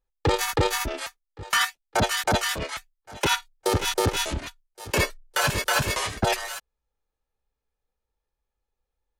Non-Stop